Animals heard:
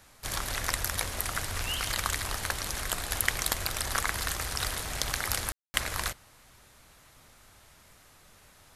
Great Crested Flycatcher